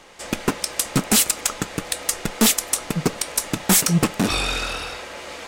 generic beatbox 3
3, beatbox, dare-19, generic